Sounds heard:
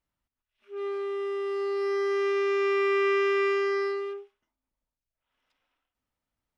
wind instrument and woodwind instrument, musical instrument, music